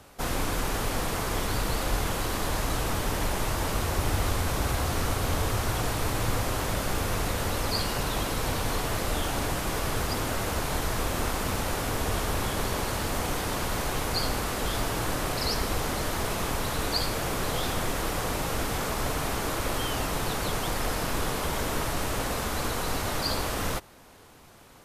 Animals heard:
Dusky Flycatcher, Yellow-rumped Warbler